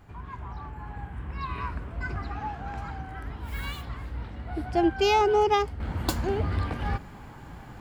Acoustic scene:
park